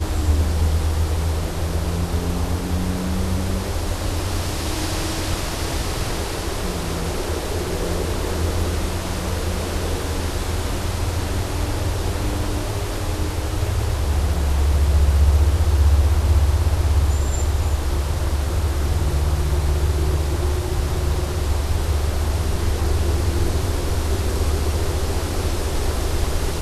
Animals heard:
Cedar Waxwing